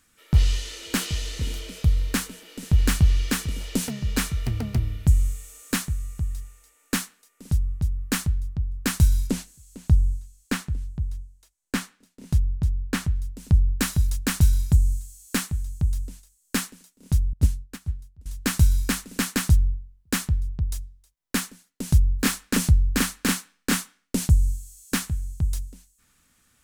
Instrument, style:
drum kit, funk